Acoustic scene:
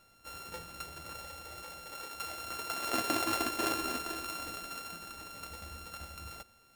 restroom